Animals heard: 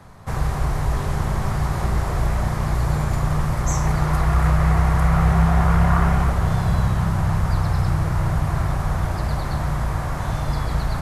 American Goldfinch, Cedar Waxwing, Eastern Kingbird, Gray Catbird